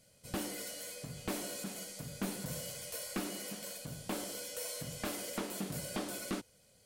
4 bar breakbeat/drumgroove with heavy open hihat. Seamless loop, 128bpm.
Roomy recording of a trashy drumkit from a music school, recorded with a Zoom H4.